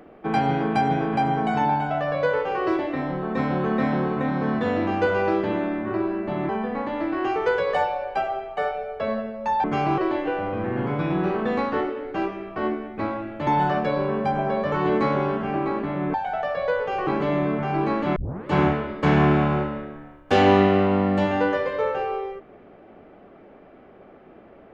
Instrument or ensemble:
solo piano